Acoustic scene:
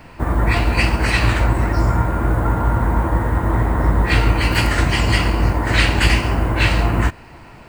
park